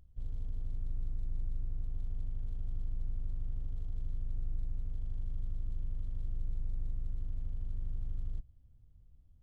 Slow moving car #2
1992 Toyota Camry driving on a country road. I needed this type of sound for an AV with specific time characteristics.
0-10: 30 kph.
10-30: slowing down.
30-35: stopping.
35-50: idling.
Recorded on a Marantz PMD 661, 10 December 2020 at 21:20, with a Rode NT4.
car, country-road